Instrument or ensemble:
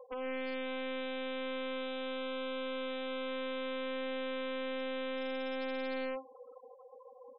trumpet in c